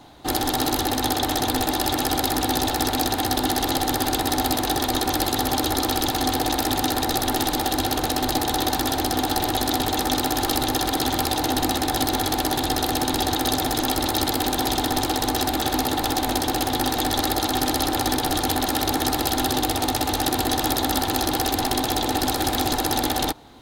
movie projector-02
The sound from our 8mm movie projector, Eumig M, was recorded while showing a film. The sound was recorded rather close (½ m) to the mid of the projector in a well-damped room with a Zoom H4 stereo recorder, mounted on a three-pod.
8mm, film, hobby, movie, projector